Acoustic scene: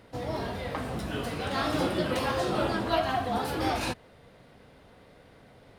restaurant